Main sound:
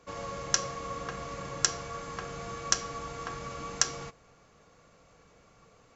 valve